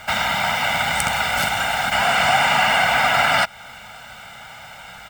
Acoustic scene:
street